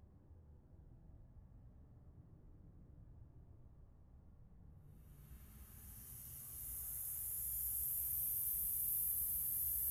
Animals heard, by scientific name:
Decticus verrucivorus